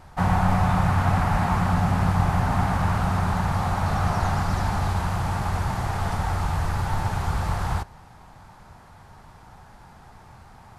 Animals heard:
Chestnut-sided Warbler